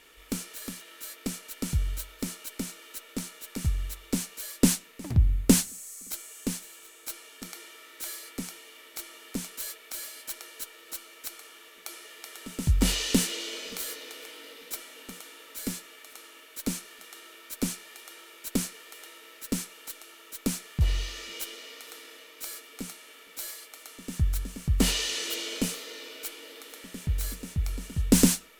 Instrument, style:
drum kit, jazz